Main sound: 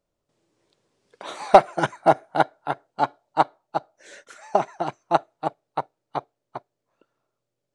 laughter